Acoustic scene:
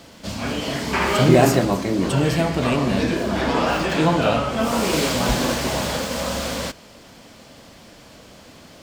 restaurant